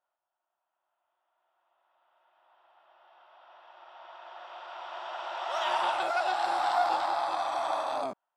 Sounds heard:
screaming, human voice